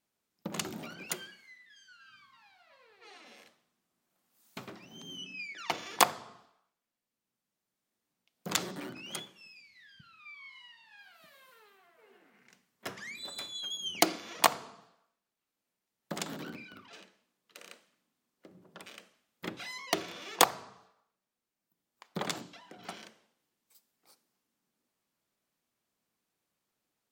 Opening and closing my door with engaging the doorknob latch